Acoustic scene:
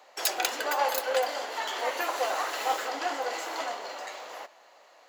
restaurant